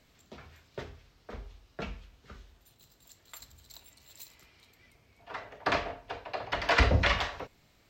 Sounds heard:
door open close, footsteps, keychain